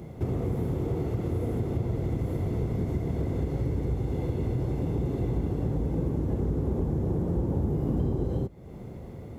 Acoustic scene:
subway